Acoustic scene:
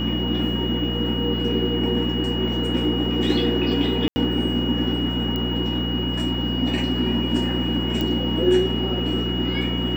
park